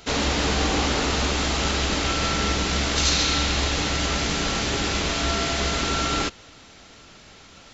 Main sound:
fan